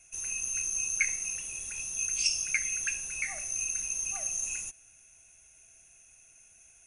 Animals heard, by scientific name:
Dendropsophus minutus, Leptodactylus podicipinus, Physalaemus cuvieri, Pithecopus azureus